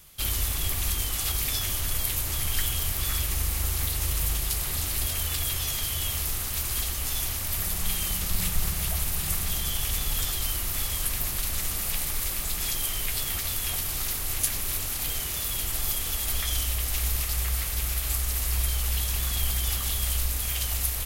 Rainy Day with Various Birds
Here is a rainy day version with what sounds like blue jays and other birds including crows in the background. Recorded on the back porch with rain falling off eaves in a spectacular sound clip via a Tascam DR-05.
blue, crows, day, eaves, jays, porch, rainy